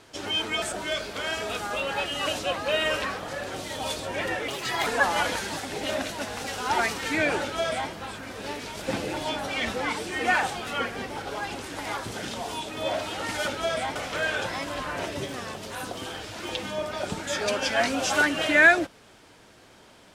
Two vendors at a market stall in Doncaster, South Yorkshire, shouting about offers with bananas and strawberries. Male voice. 4th-gen-ipod touch, edited with Audacity
strawberries, banana, market, market-day, male, town, sale, doncaster, bananas, stall, vendor, field-recording, offer, strawberry, people, ambience, announcement, voice, fruit